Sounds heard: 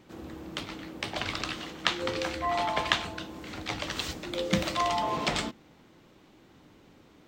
keyboard typing, phone ringing